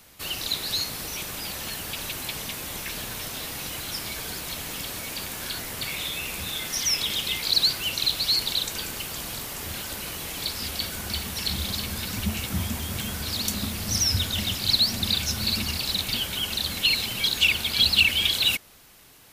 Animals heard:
Brimstone Canary